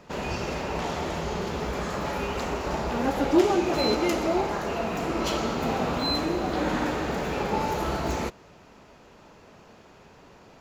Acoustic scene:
subway station